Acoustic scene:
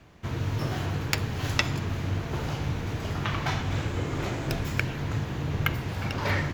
restaurant